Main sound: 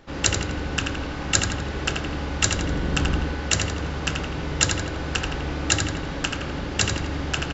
valve